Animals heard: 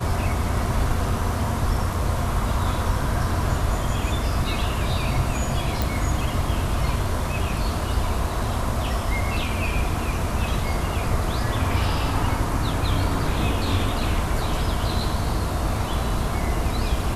American Robin, Northern Flicker